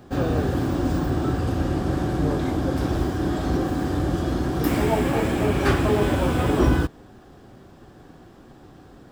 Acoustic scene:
subway